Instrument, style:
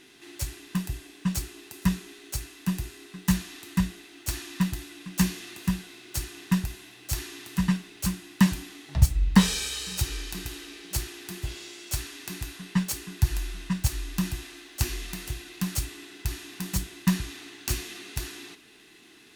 drum kit, jazz